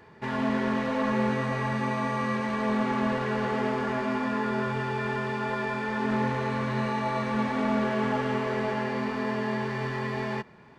dly saw1
heavily processed sounds form the symbiotic waves module by pittsburgh modular. Filtered through the Intellijel Atlantis Filter. Effects were minifooger chorus and occasionally strymon delay or flint. The name give a hint which oscillator model and processor were used.
analogues, waves, modular, hybrid, paradise, atmospheric, pittsburgh, analog, eurorack